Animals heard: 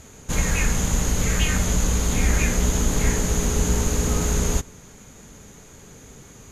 Long-tailed Manakin